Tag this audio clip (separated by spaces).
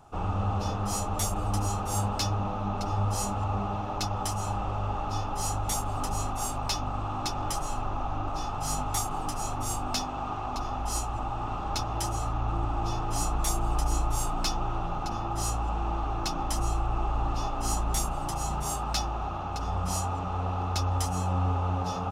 MEDIEVAL CHOIR WAR